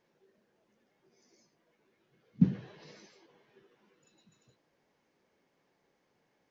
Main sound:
sniff